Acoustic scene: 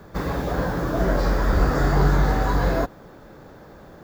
residential area